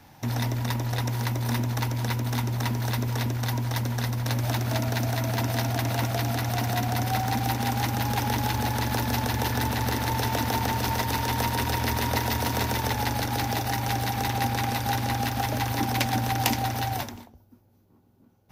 A home sewing machine
clothing, machine, mechanical, sewing, sewing-machine